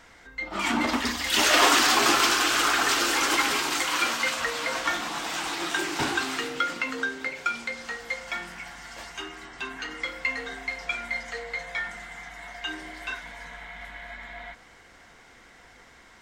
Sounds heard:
phone ringing, toilet flushing